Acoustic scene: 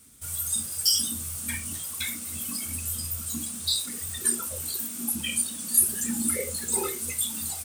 restroom